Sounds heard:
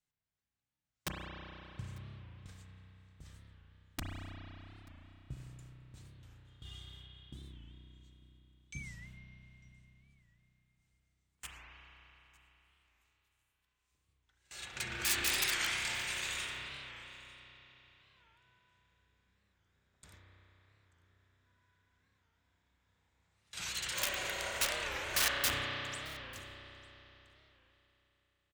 footsteps, phone ringing, window open close